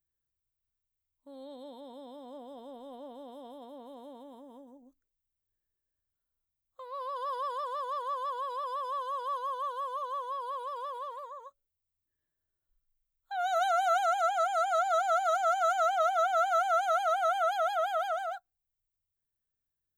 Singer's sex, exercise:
female, long tones